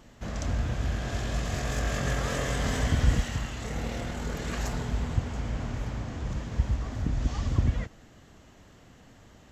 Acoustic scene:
street